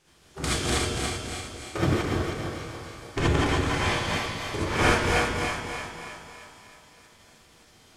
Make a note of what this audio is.
20190101 wooden.floor.slow.walking
Slow, boot footsteps on wooden floor. EM172 Matched Stereo Pair (Clippy XLR, by FEL Communications Ltd) into Sound Devices Mixpre-3 with autolimiters off.
creaking, wooden, footsteps, stairs, walk, floor, field-recording